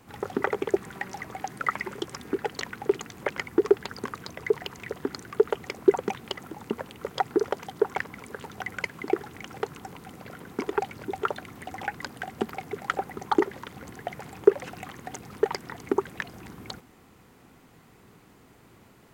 WATRMisc glacier melting and trickling through some rocks TK SASSMKH8020
Ice melting and trickling through some rocks at the edge of a glacier. At the end there is some rockfall happening in the distance.
Microphones: Sennheiser MKH 8020 in SASS
Recorder: Zaxcom Maxx